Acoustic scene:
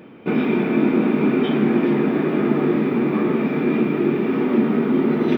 subway